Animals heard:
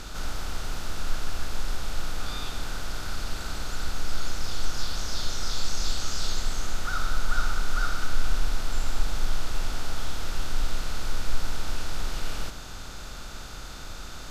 American Crow, American Robin, Black-and-white Warbler, Blue Jay, Brown Creeper, Ovenbird, Pine Warbler